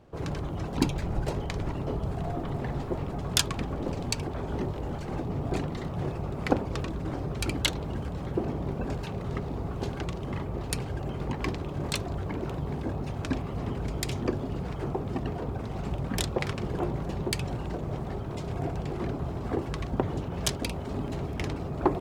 SE MACHINES MILL's mechanism 03
One of the machines in watermill.
rec equipment - MKH 416, Tascam DR-680